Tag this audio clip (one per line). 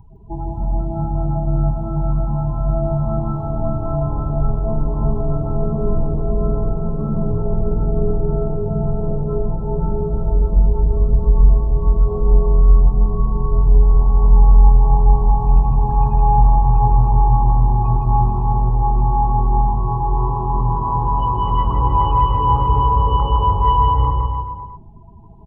Ambiance
Ambient
Atmosphere
Cinematic
commercial
Drone
Drums
Loop
Looping
Piano
Sound-Design